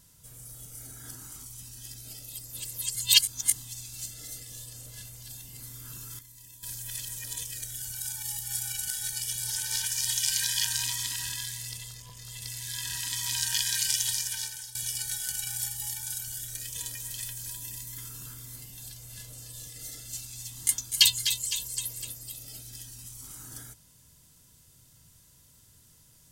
bubbles stereo 02
a sound created from bubbles of sparkling wine
dźwięk stworzony z bąbelków musującego wina
sound, experiment, effect, wine-glass, design, sparkling, soundscape, ambience, wine, bubbles, sound-design, sci-fi, atmospheric, atmosphere, experimental, ambient